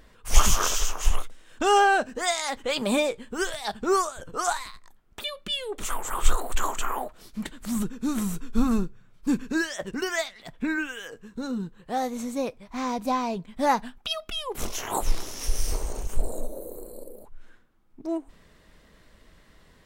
100% REAL war sounds, recorded on field !!!
Recorded on the field of war, truly harrowing. listener's discretion is advised.
battlefield, bleeding, blood, bullets, crying, death, dying, horror, monster, real, scary, scream, screaming, war